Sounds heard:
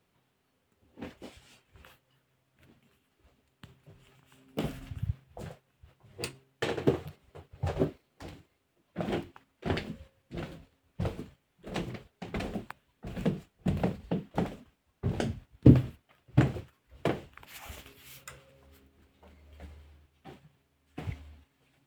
footsteps, light switch